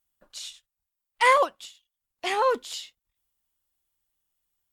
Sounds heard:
human voice